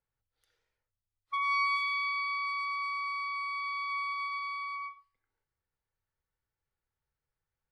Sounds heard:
wind instrument and woodwind instrument, musical instrument, music